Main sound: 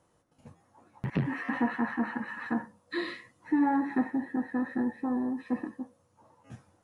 laughter